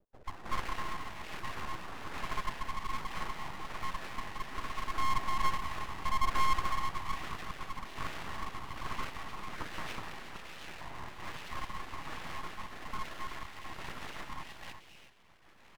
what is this
Various recordings of different data transmissions over shortwave or HF radio frequencies.
radio, drone, shortwave